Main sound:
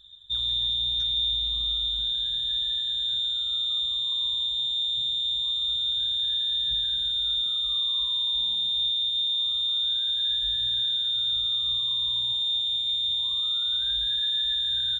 siren